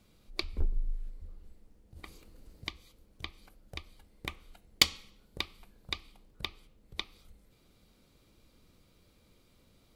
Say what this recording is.
preparing food for aquatic turtles and feeding
aquatic, feeding, food, preparing, turtles